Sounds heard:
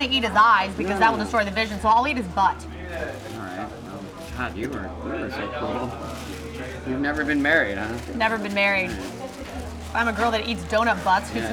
conversation, speech, human voice